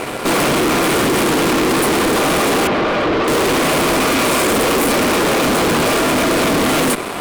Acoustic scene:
subway